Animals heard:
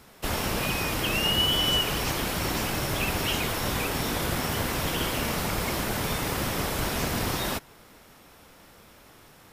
Blue-naped Mousebird